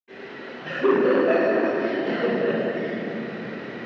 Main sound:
laughter